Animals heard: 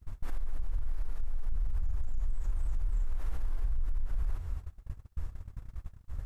Blackburnian Warbler